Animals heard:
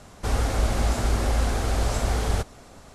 Wood Duck